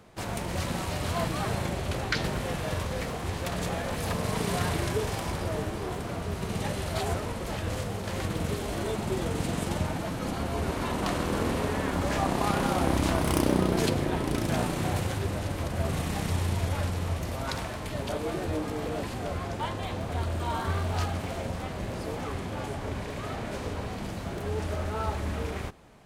market ext night on busy boulevard voices and scratchy steps and throaty motorcycles pass nice textures1 Kampala, Uganda, Africa 2016
Africa, boulevard, busy, ext, market, motorcycles, night, people, steps, Uganda, voices